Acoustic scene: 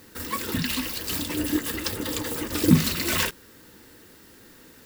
kitchen